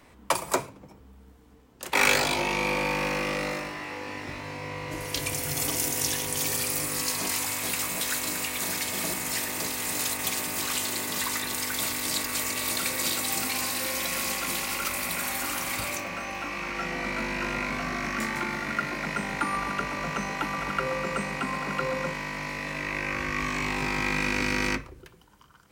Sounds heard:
coffee machine, cutlery dishes, phone ringing, running water